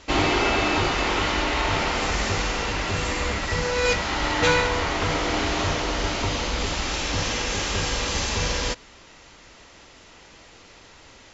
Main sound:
slide rail